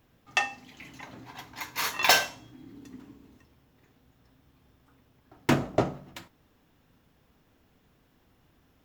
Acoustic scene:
kitchen